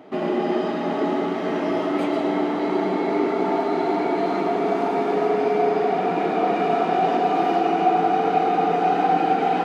The Jubilee Line Sounds Like A Future F1 Car
I recorded this on the Jubilee line on the underground because I thought it sounded like a future F1 car. You could also say it sounds like a pod racer from star wars episode 1.